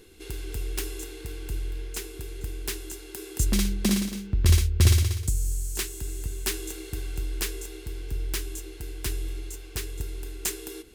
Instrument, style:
drum kit, latin